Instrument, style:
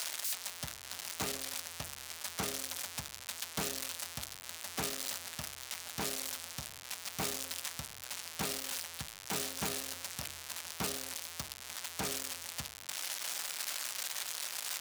drum kit, rock